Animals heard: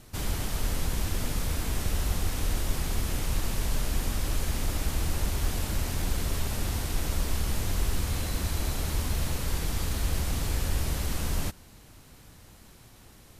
Winter Wren